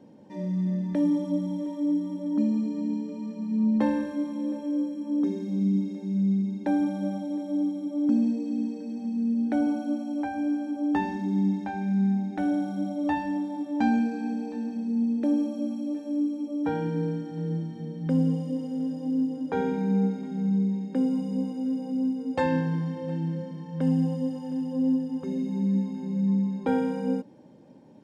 hungarian dance slowed
Brahms's Hungarian dance Arranged to create gloomily atmosphere.
Brahms, dark, claasical, midi, Hungarian-dance, slow, gloomy